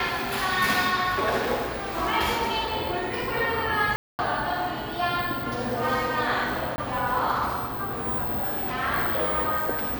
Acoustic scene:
cafe